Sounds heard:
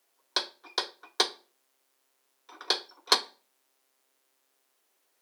knock, door, domestic sounds and home sounds